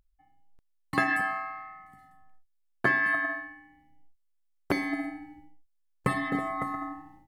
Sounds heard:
thump and thud